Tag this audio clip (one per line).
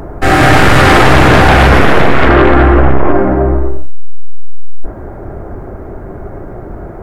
granular
pad
choir
background
processed